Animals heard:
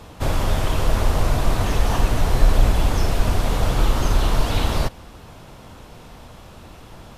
Ovenbird